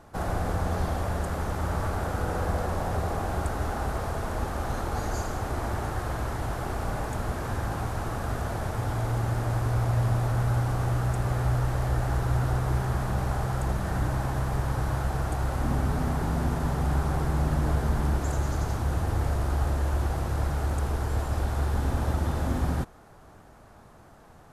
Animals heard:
American Robin